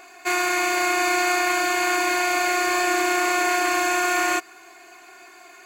Dumpster Press 2
(CAUTION: Adjust volume before playing this sound!)
A new (Cleaner) recording of a dumpster compressing machine at a local grocery store. When the machine is activated, makes a loud motor noise that uses hydraulics to compress the garbage within the dumpster, right before it shuts down. Utilized different software to not only clean the audio of background noise but enhance it to the best of my ability